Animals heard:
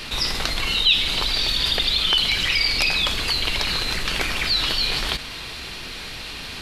Hawaii Amakihi, Hawaii Creeper